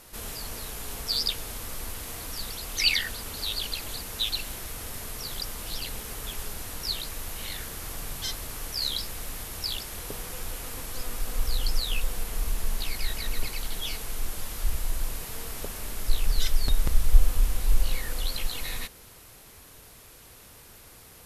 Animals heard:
Eurasian Skylark, Hawaii Amakihi